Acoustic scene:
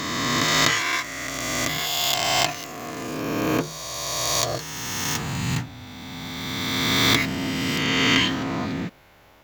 kitchen